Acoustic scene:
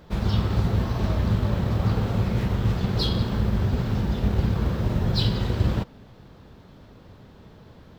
residential area